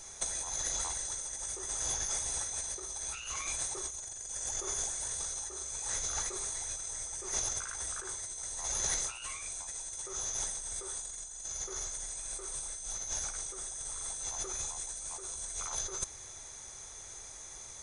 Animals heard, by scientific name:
Boana albomarginata, Boana faber, Phyllomedusa distincta